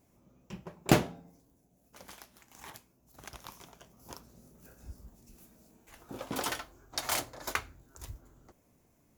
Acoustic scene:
kitchen